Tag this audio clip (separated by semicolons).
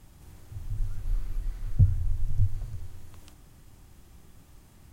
effect; industrial; piano; sound; sound-effect